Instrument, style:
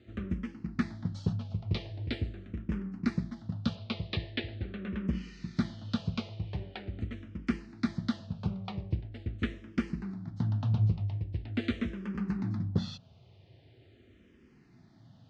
drum kit, rock